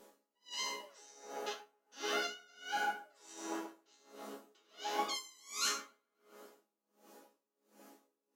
Wooden Door Squeaks
A collection of sounds from my squeaky bedroom door that I recorded.